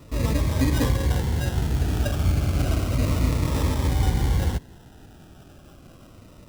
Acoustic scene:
subway